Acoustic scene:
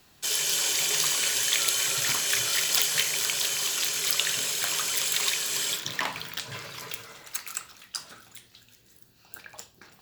restroom